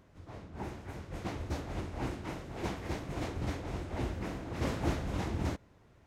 Underneath a railway bridge
Recorded underneath a metallic railway bridge in London using two spaced Sennheiser 6050 mics and a SoundDevices Mixpre3 Recorder.
atmosphere, atmo, bridge, ambience, loud, ambiance, train, terrifying, background-sound, background, bogey, haunted, atmos, metallic, railway